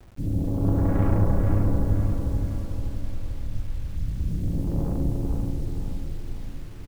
An abstract electronic sound produced using oscillator/Arpeggiator/LFO/delay vst´s and and edited in audition.
perhaps suitable for dark ambient industrial soundscapes / sound design
oscillator, abstract, sound, electronic